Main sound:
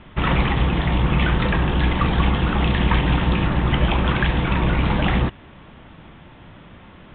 pump